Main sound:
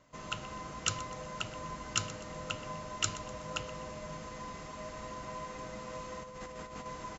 valve